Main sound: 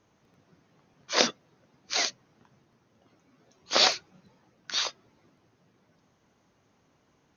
sniff